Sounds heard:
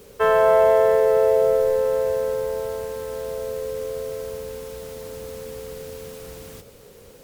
piano, keyboard (musical), musical instrument, music